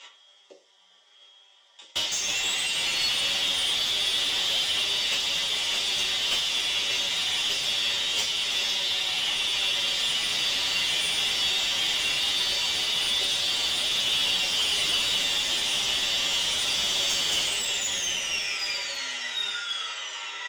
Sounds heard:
footsteps, vacuum cleaner